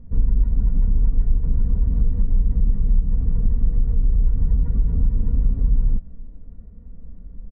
Rumble on the air conditioning conduction. Recorded with a Sennheiser MKH40. Mono track. Lowpass filtered. No speed change. No pitch shift change.